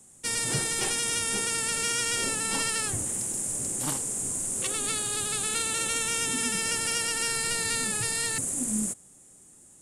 Mosquito and Fly
the sounds of a mosquito and flies on the window
fly, cheep, squeak